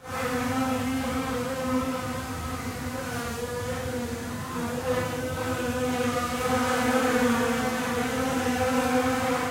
buzz of solitary bees foraging on a blooming Echium plant. Recorded near Puebla de Sanabria (Zamora, NW Spain) with two Primo EM172 capsules, FEL Microphone Amplifier BMA2, PCM-M10 recorder
bees, blossom, buzzing, flowering, Spain